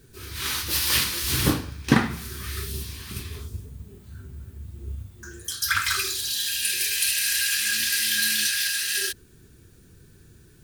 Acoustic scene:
restroom